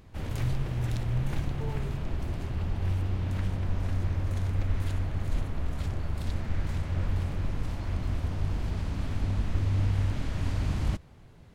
Autoja ohi märällä, loskaisella kadulla, nastarenkaita. Joskus jalankulkijoiden askeleita, 43" vetolaukku ohi. Taustalla liikenteen kuminaa kauempaa.
Paikka/Place: Suomi / Finland / Helsinki, PIkku-Huopalahti
Aika/Date: 10.02.2004